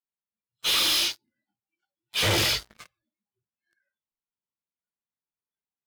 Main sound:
sniff